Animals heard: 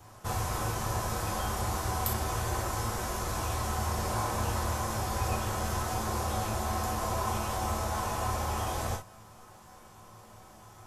Red-eyed Vireo